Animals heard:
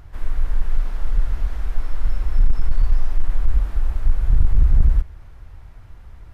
Black-throated Green Warbler